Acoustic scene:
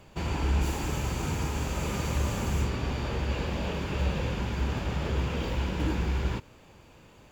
subway